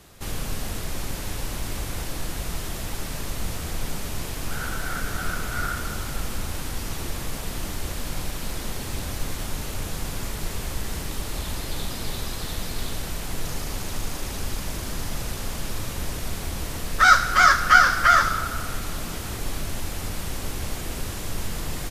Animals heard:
American Crow, Ovenbird, Red Squirrel